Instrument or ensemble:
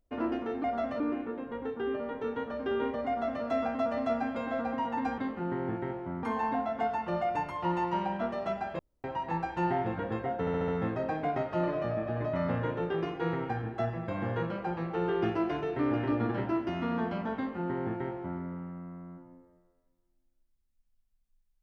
solo piano